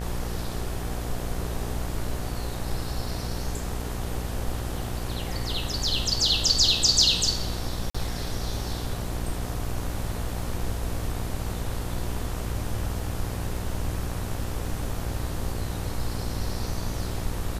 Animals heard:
Black-throated Blue Warbler, Ovenbird